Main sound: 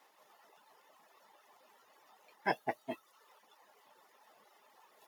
laughter